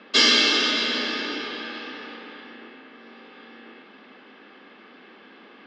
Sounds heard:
crash cymbal, cymbal, percussion, musical instrument, music